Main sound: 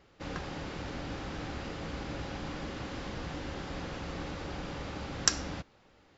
valve